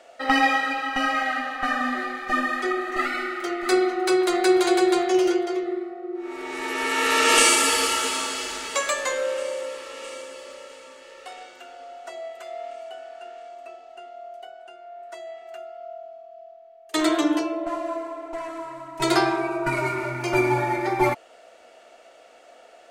Scary sounds
Something I did for a show called Victors Crypt. It's basically some strings and sounds in very random order creating a spooky vibe. No melodies or such, just a freaky atmosphere. It might be great for something strange and eerie. Maybe something Sci-Fi or anything a bit strange. Hope you like it and make a use out of it.